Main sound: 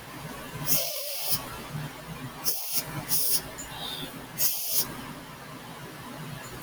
sniff